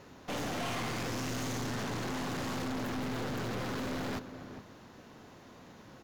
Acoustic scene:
subway station